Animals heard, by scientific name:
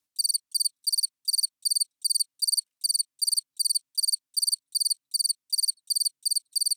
Gryllus bimaculatus